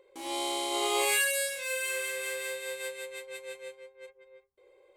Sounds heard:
harmonica, musical instrument, music